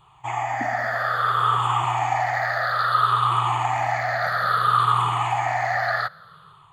WD Caviar BB - 7200rpm - FDB
A WD hard drive manufactured in 2005 close up; spin up, writing, spin down.
This drive has 1 platter.
(wd caviar wd800bb)